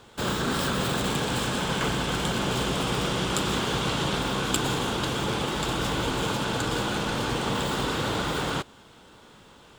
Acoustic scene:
street